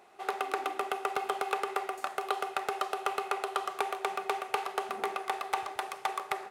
mySound JPPT5 Beatriz
Sounds from objects that are beloved to the participant pupils at Colégio João Paulo II school, Braga, Portugal.
Beatriz, Joao-Paulo-II, percussion